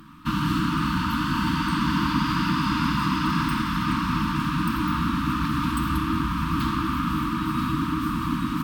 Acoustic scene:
subway station